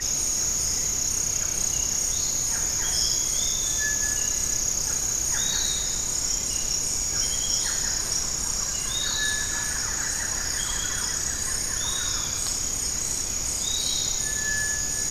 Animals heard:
Barred Forest-Falcon, Buff-throated Woodcreeper, Cinereous Tinamou, Piratic Flycatcher, Thrush-like Wren, unidentified bird